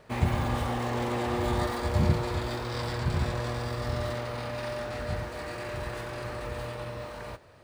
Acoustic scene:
residential area